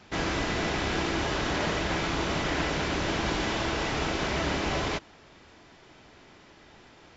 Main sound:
fan